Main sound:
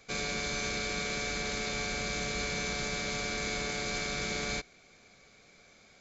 pump